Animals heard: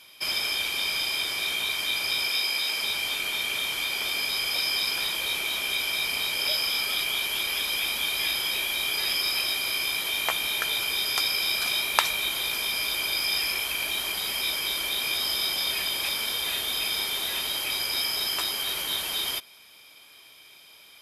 unidentified bird